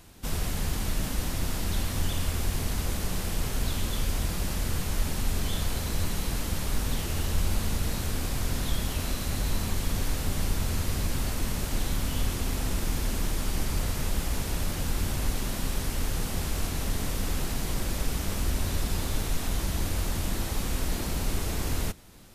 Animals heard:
Black-throated Green Warbler, Blue-headed Vireo, Winter Wren